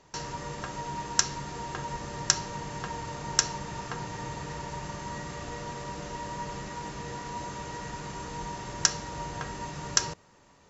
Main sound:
valve